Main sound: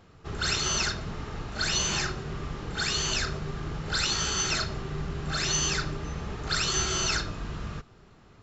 slide rail